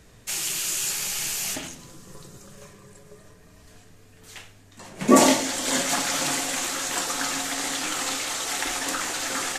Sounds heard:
running water, toilet flushing